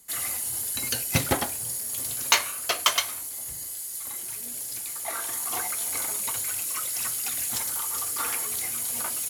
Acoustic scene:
kitchen